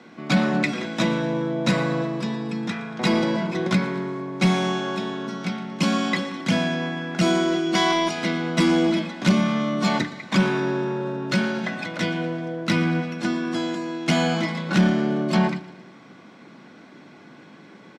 Acoustic Guitar Chords 87 bpm
87bpm, guitar, progression, acoustic, chords